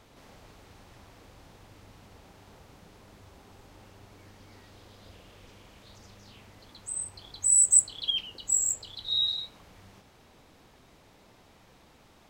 Garden in Bork 2012-06-15
A brief couple of minutes from a garden in the middle of an area with a lot of summer houses. A lot of work is going on in the background, but you have to listen very close to hear it. The birds in the foreground are having a good time though.
Recorded with a Zoom H2
background, garden, working, birds, bird, relaxed, saw, work, background-noise, relax, atmosphere, countryside